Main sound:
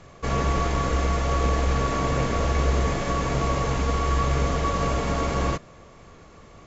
fan